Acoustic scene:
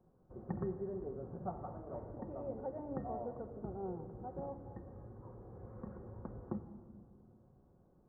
restaurant